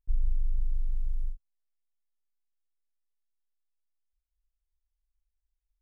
A hand slapping a piece of metal, a variation.